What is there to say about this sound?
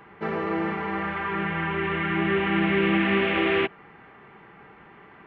This is is a track with nice progressive sound. It can be perfectly used in cinematic projects. Light and beautiful pad.
Regards, Andrew.
ambience, ambient, atmosphere, calm, chill, deep, meditation, pad, relax